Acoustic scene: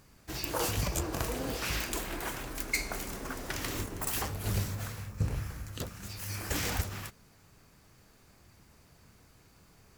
elevator